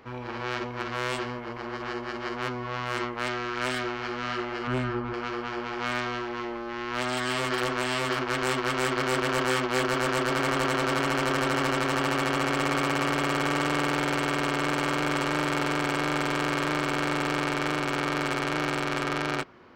interference is a interesting phenomenon. I blow a bass tone and add my own voice, First I adjust my voice to same wavelength as the instrument, then I change my voice linearily, and you can follow how you get a 3rd tone, which is either a+b or a-b.
frequency, interference, sound